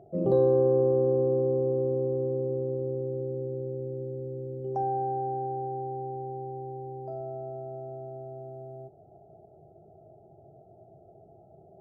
Song6 RHODES Do 3:4 80bpms
beat, bpm, blues, rythm, 80, Rhodes, Do, Chord, loop, HearHear